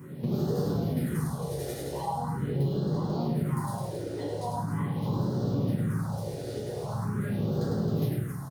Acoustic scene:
bus